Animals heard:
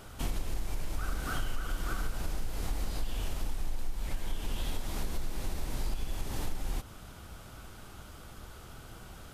American Crow, Red-eyed Vireo